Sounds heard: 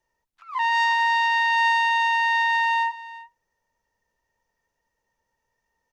trumpet, brass instrument, musical instrument, music